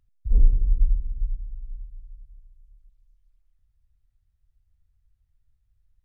something like a drum with air effect